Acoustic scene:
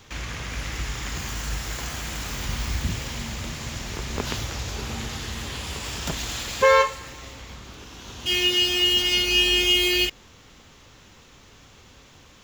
street